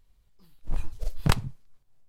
flying kick 2
Layered sound I made of a flying kick, could be sped up for a normal kick.